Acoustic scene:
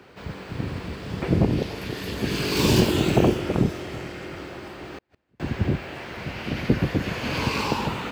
street